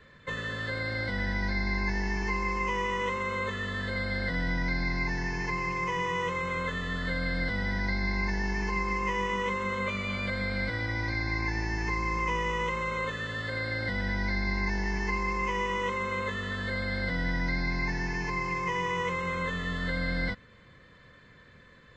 Hypo-Lead-150bpm
Lovely, fluent organ-like synth loop.
Useful as main or background synth-loop.
150bpm, beat, break, breakbeat, dnb, dub, dubstep, floating, high, liquid, long, loop, low, organ, step, synth